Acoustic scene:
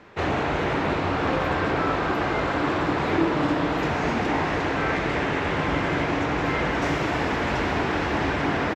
subway station